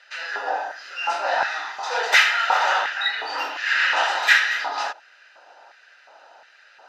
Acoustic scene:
crowded indoor